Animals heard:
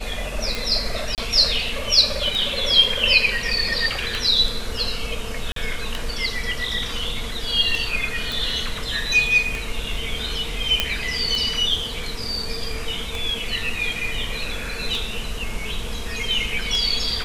Apapane